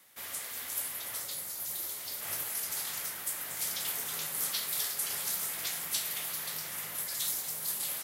20070725 lomanlaan shower s
Recording of a person taking a shower. Used in a study of noise-filtering.